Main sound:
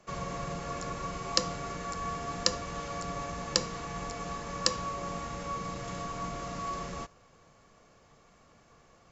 valve